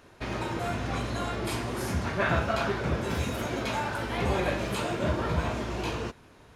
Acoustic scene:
cafe